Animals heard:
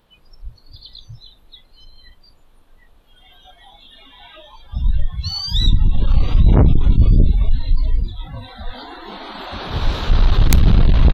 Eurasian Skylark, Hawaii Amakihi